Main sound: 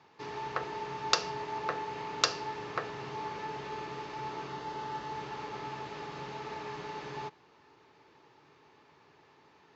valve